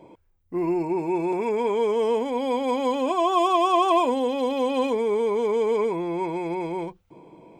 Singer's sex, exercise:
male, arpeggios